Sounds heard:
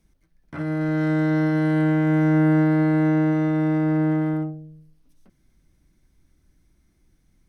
bowed string instrument, musical instrument, music